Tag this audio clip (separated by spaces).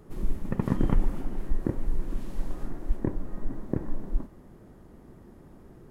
atmosphere bang celebration explosions firework fireworks new-year newyear pyrotechnics